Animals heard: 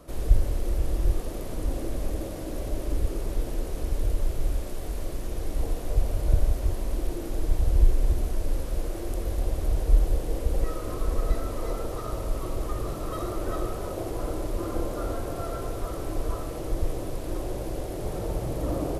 Canada Goose